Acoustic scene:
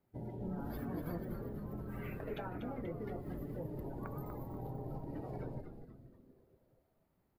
cafe